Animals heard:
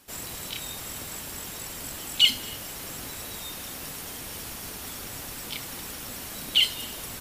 Fork-tailed Drongo